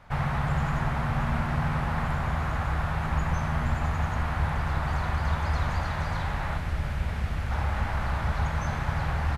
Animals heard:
Black-capped Chickadee, Ovenbird